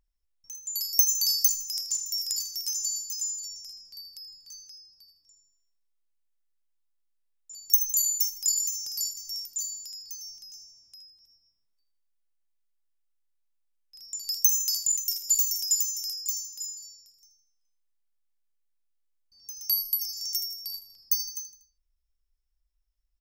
This is the recording of me while moving a little windchimes.
Line input;